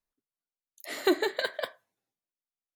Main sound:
laughter